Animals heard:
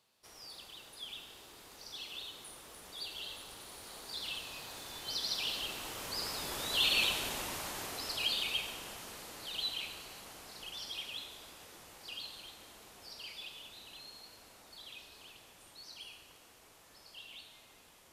Eastern Wood pewee, Hermit Thrush, Red-eyed Vireo, Unknown